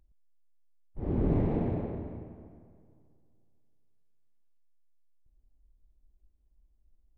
evil breath 3
Sound of a large creature breathing, atmospheric.